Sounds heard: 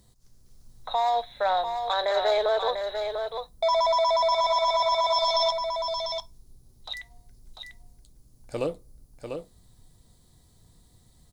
telephone, alarm